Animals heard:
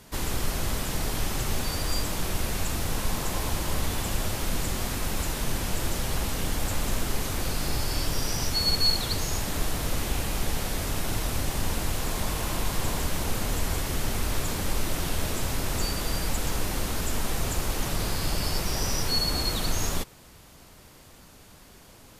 Black-throated Green Warbler, Hairy Woodpecker